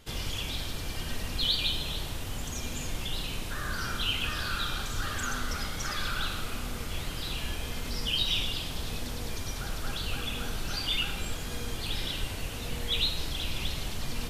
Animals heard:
American Crow, Blue Jay, Chipping Sparrow, Eastern Kingbird, Red-eyed Vireo, Wood Thrush